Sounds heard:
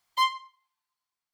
bowed string instrument, musical instrument, music